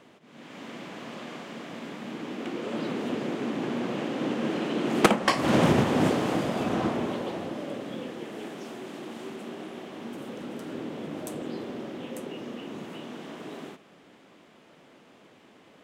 20160416 wind.gust.door.02
Gusty wind knocks at door. Warning: birds singing outside can also be heard. Audiotechnica BP4025, Shure FP24 preamp, PCM-M10 recorder. Recorded near La Macera (Valencia de Alcantara, Caceres, Spain)